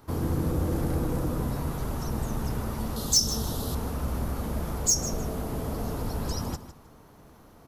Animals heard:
Rufous-capped Warbler